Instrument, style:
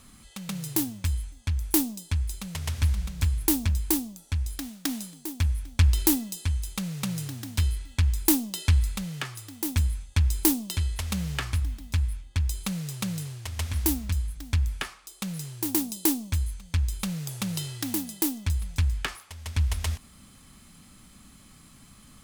drum kit, afrocuban